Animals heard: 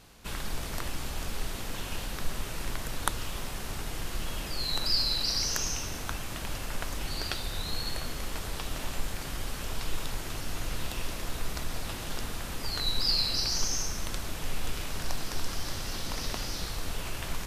Black-throated Blue Warbler, Eastern Wood pewee, Ovenbird, Red-eyed Vireo